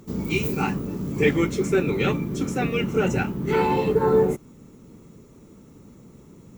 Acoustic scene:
car